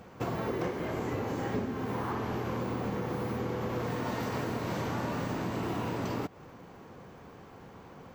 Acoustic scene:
cafe